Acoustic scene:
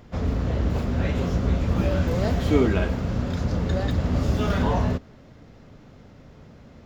restaurant